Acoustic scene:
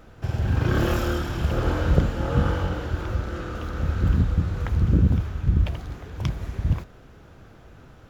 street